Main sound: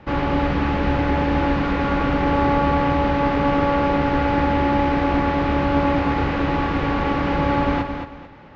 fan